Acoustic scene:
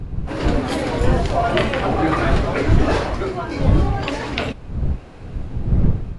restaurant